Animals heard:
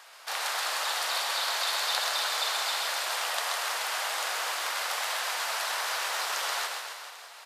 Ovenbird